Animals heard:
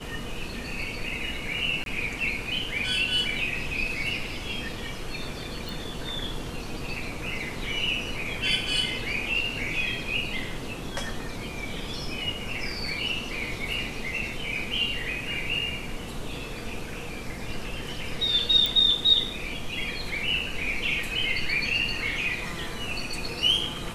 Hawaii Amakihi, Iiwi, Red-billed Leiothrix